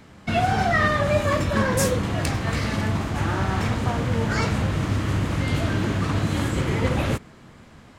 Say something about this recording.
Ambience of children at a playground in a stripcenter mall in Santiago de Chile.
Recorded on a MixPre6 with LOM Usi Pro microphones.